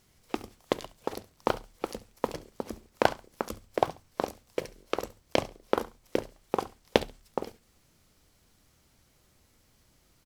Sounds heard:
run